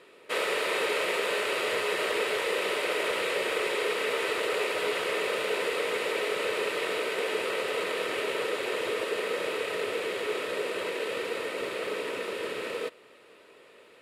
Recording of an electric kettle boiling water in the kitchen counter of my apartment.
Processing: Gain-staging and soft high and low frequency filtering. No EQ boost or cuts anywhere else.
Appliance, Boiler, Boiling, Bubbles, Cooking, Kettle, Kitchen, Machine, Mechanical, Noise, Sound, Stereo, Water